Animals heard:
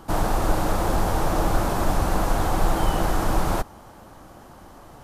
Hermit Thrush